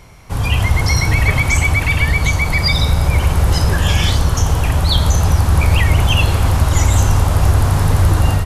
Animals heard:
Gray Catbird, Northern Flicker, Wood Thrush